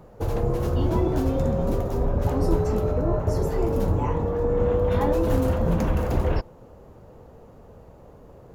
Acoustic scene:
bus